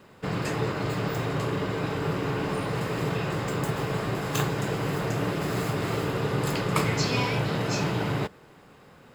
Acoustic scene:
elevator